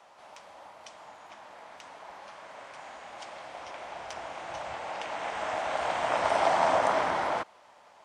WS 30142 politiestation vlaggemast 02
on the 5th of october 2009 i recorded in leiden, a small town in the netherlands a street with the sound of a rope constantly hitting a flagpole. the noise stops slightly as if it is scared away by the passing car. then it starts again. recorded with my small olympus but with a fairly good sony microphone.
quiet, rope, one, car, street, town, flagpole, small